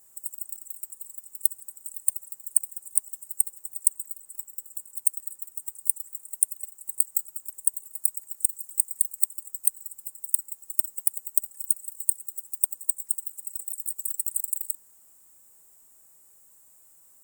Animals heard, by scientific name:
Decticus albifrons